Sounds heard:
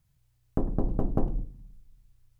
knock, door, domestic sounds and home sounds